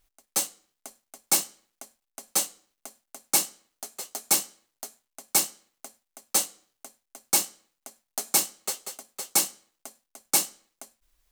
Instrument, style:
drum kit, jazz